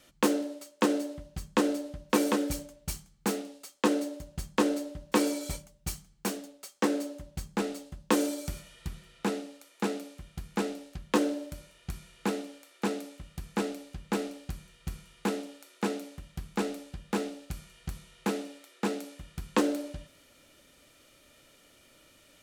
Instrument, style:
drum kit, funk